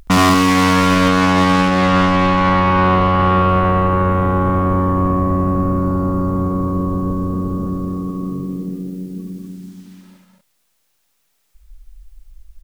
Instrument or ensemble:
harpsichord